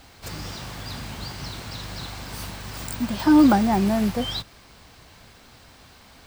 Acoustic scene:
park